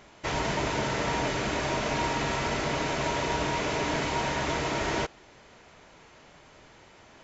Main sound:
fan